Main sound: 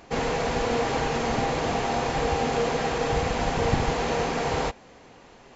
fan